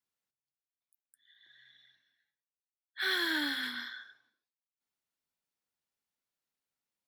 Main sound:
sigh